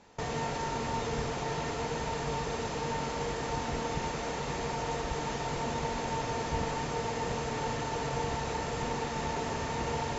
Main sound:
fan